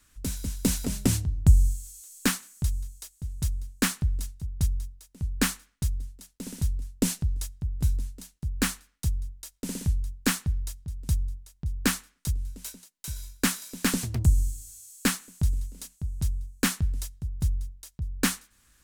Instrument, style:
drum kit, hiphop